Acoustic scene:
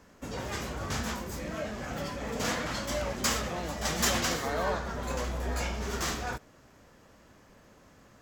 restaurant